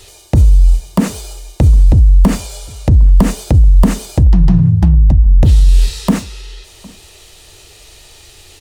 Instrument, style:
drum kit, rock